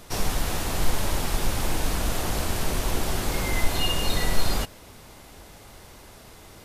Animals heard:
Hermit Thrush